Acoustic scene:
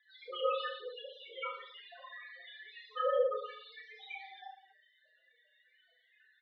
restroom